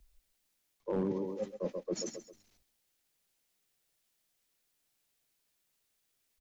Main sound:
cough